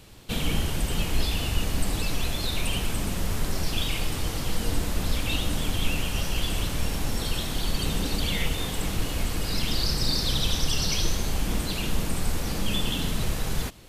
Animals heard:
Black-throated Blue Warbler, Black-throated Green Warbler, Mourning Warbler, Red-eyed Vireo, Rose-breasted Grosbeak, Veery